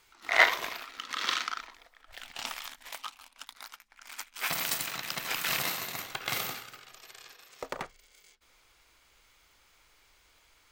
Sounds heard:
coin (dropping), domestic sounds and home sounds